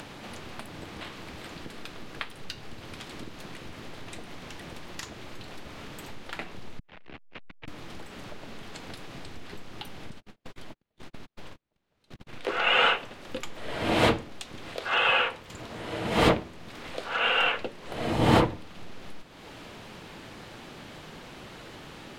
Recording of a chimney while fire is being intensified with bellows.
Fuego en la chimenea mientras es avivado con un fuelle.
Recorder: TASCAM DR40
Internal mics